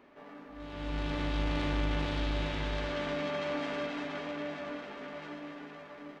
Dark Pulsing drone
Pulsing drone sound i made on a my Behringer Model D analog synthesizer, recorded with reverb and delay effects in Ableton Live. Some processing was done later in Adobe Audition to finalize this sound.